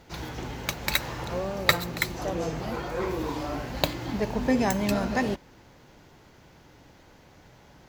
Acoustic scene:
restaurant